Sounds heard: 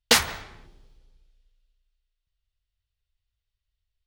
clapping, drum kit, percussion, musical instrument, music, hands